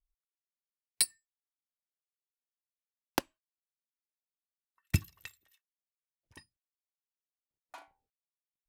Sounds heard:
hammer, tools